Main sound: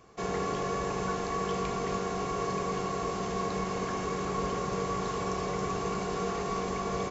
pump